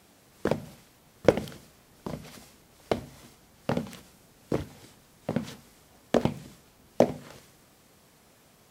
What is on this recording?
ceramic 14a lightshoes walk
Walking on ceramic tiles: light shoes. Recorded with a ZOOM H2 in a bathroom of a house, normalized with Audacity.
footstep, footsteps, steps